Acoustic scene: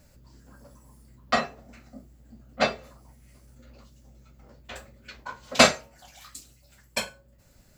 kitchen